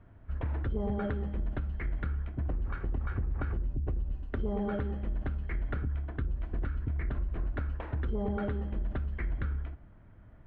ELECTRO LOOP
electro synth loop
electro, house, loop, synth, techno